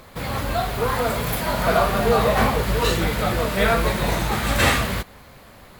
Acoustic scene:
crowded indoor